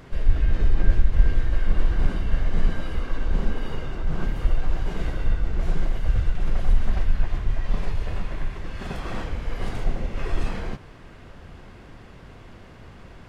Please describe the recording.
Loco Passing
A stereo recording of a locomotive passing at speed at an intersection of road and rail. No , it is not the best recording. The opportunity presented itself so i had to make do with what was at hand. There is a bit of wind noise. Apologies